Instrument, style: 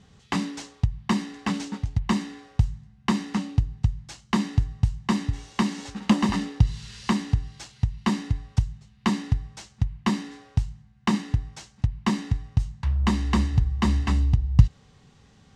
drum kit, rock